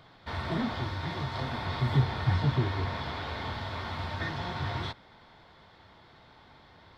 Faint radio broadcast with some signal hiss, captured on an old tube radio with a long antenna.